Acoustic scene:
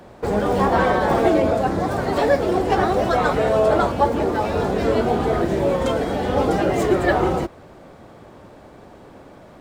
crowded indoor